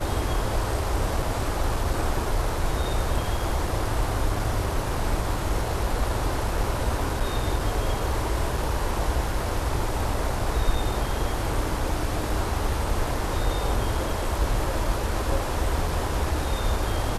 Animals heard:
Black-capped Chickadee